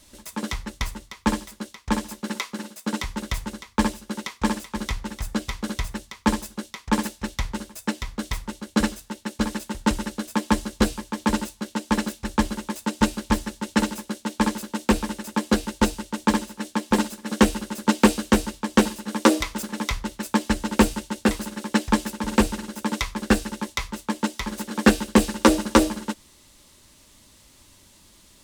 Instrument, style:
drum kit, latin